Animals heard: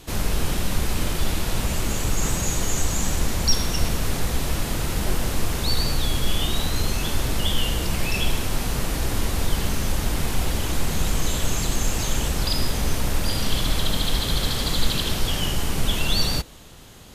Black-and-white Warbler, Eastern Wood pewee, Hairy Woodpecker, Ovenbird, Red-eyed Vireo, Scarlet Tanager